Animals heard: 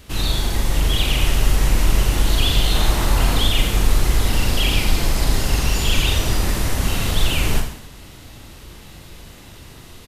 Blue-headed Vireo, Brown Creeper, Red-eyed Vireo, Unknown